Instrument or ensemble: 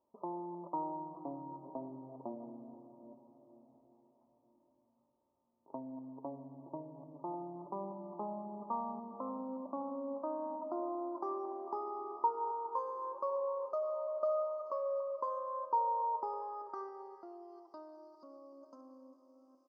electric guitar